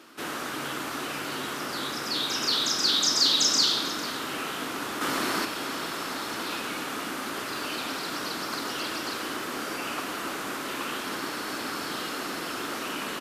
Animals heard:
Ovenbird, Pine Warbler, Red-eyed Vireo